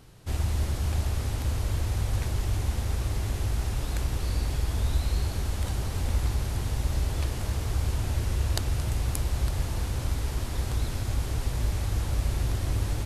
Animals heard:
Eastern Wood-Pewee